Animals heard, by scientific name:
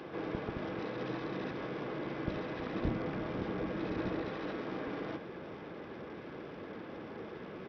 Bicolorana bicolor